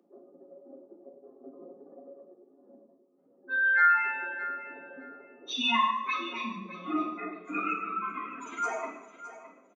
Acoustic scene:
elevator